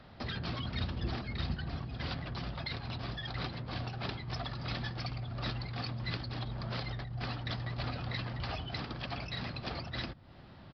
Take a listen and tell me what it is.
Plastic Forks Rub
Plastic wear rubbing together